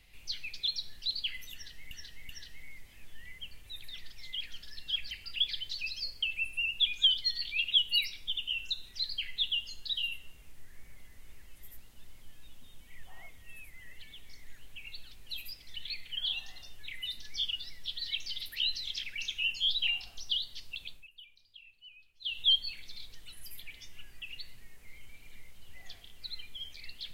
Dawn chorus Tuscany
Recording of birdsong in a Tuscan vineyard at dawn using Edirol R4 recorder and Rode NT4 mic.
birdsong, dawn-chorus, field, italy, recording, tuscany